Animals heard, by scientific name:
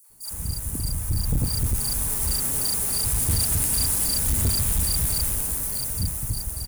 Gryllus campestris